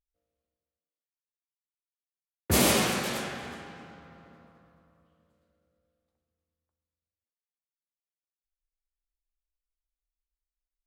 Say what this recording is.
Metal Splash Impact
A couple of metal impacts with a wine container lid. Recorded in a wine cellar with a Sony PCM D100. Enjoy!